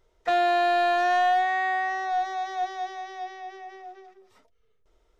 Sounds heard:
wind instrument and woodwind instrument, musical instrument, music